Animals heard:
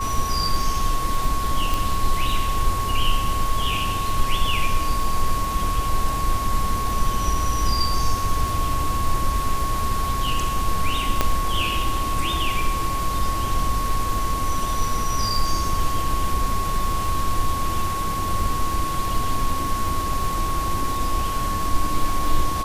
Black-throated Green Warbler, Scarlet Tanager